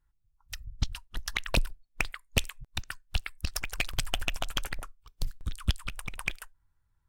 Floppy Jelly Goo Sounds.
dungeonsanddragons, slime, goo, slop, rpg, podcast, storytelling, fantasy, monster, dungeons, dnd, jelly, floppy, dragons, mush, gross